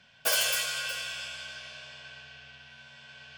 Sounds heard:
hi-hat, cymbal, percussion, musical instrument, music